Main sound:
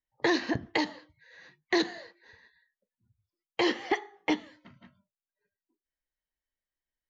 cough